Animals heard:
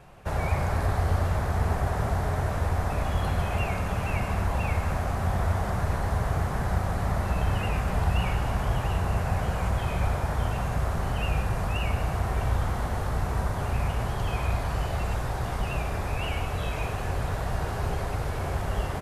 American Robin